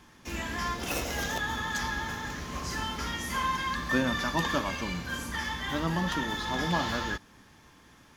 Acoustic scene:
restaurant